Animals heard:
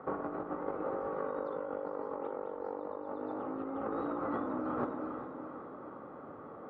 Golden-faced Tyrannulet, House Wren